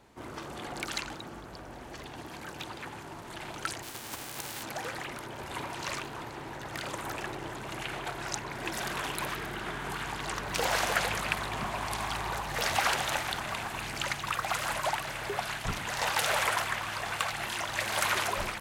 soft waves, traffic noise in background. Shure WL183 into Fel preamp, Olympus LS10 recorder. Bomarsund, Aland Island